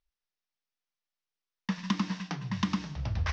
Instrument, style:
drum kit, hiphop